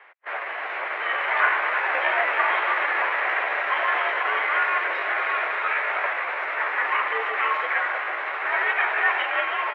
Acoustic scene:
subway station